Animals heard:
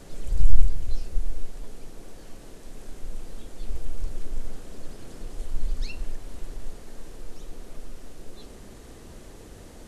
Hawaii Amakihi